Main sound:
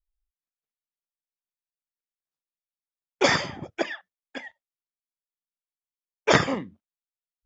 cough